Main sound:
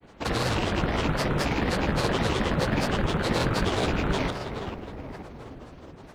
fan